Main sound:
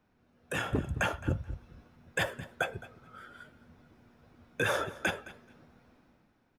cough